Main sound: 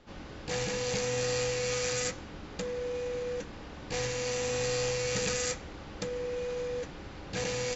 slide rail